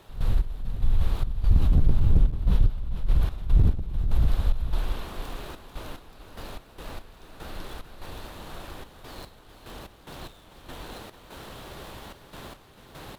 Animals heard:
Eurasian Skylark